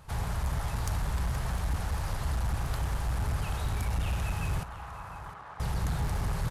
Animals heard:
Baltimore Oriole